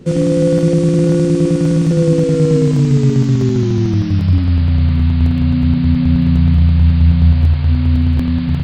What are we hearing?
spaceship engine2
Unusual drone with artifacts created by altering header of non-audio file and processing.